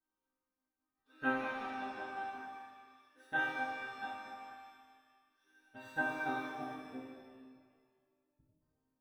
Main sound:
laughter